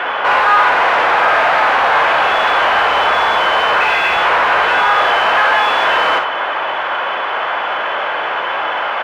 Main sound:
truck